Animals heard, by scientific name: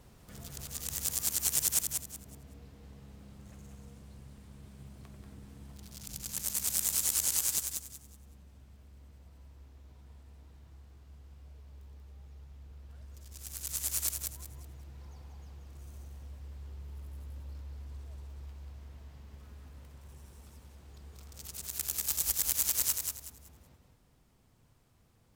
Pseudochorthippus parallelus